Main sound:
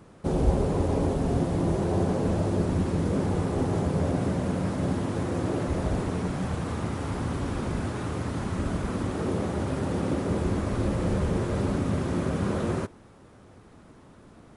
rooster crow